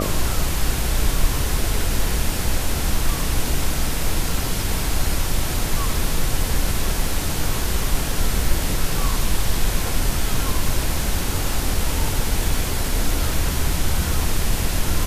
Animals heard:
American Herring Gull